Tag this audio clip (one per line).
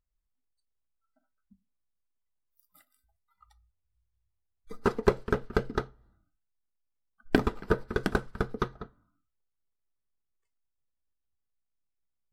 box
shaking
foley